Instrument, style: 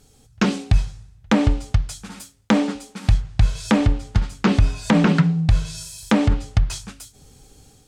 drum kit, funk